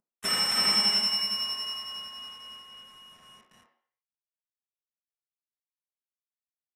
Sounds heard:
bell